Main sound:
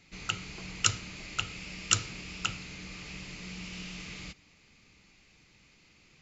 valve